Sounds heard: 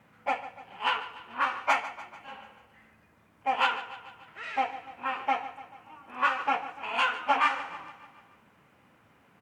bird vocalization and bird call and bird song, bird, wild animals, animal